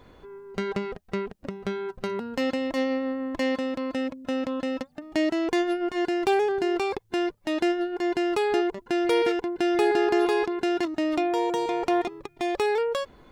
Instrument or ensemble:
acoustic guitar